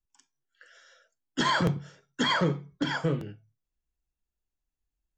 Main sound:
cough